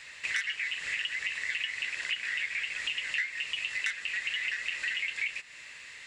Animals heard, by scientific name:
Boana bischoffi, Sphaenorhynchus surdus